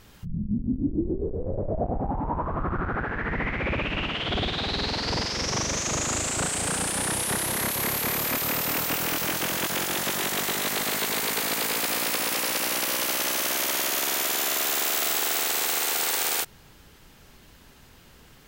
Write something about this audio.
Sci-Fi Engine - Light Cycle
Sci-Fi engine sound effect. I was trying to create a sound reminiscent of the Tron light cycles.
Fairly simple pitch sweep type sound overall, using filter and pitch modulation and envelopes. Synthesized in Synlenth1, resampled and recorded in Ableton Live.
This sound is composed of 5 individual pitch sweep sounds, each with different synthesizer settings, then panned and layered together.
drone, engine, light-cycle, pitch-sweep, sci-fi, tron